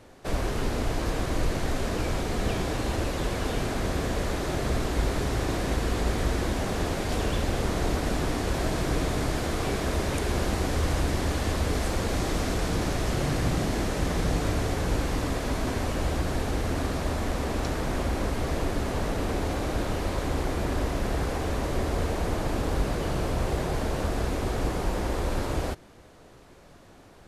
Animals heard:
Baltimore Oriole, Red-eyed Vireo